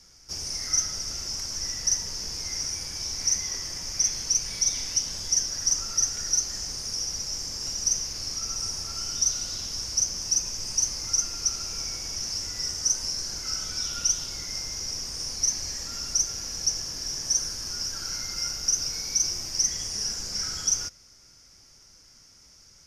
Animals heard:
Black-capped Becard, Buff-throated Woodcreeper, Dusky-capped Greenlet, Gray Antbird, Hauxwell's Thrush, Purple-throated Fruitcrow, White-throated Toucan, unidentified bird